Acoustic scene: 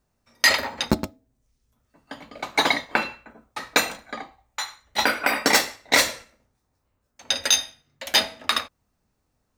kitchen